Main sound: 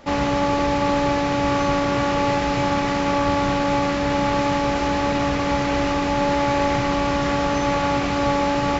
fan